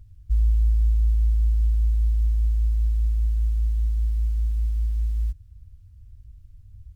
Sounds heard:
piano, keyboard (musical), musical instrument, music